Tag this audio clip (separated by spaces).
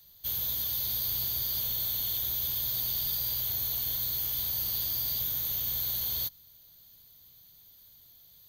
birds ambience animals car-passing ambiance rural engine garden meadow-land calm ambient farm nightly tractor farmland farmwork cicadas country japan night nature atmosphere rain guesthouse rainy field-recording countryside crickets farmhouse